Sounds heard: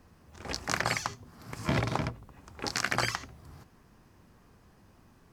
door, domestic sounds and home sounds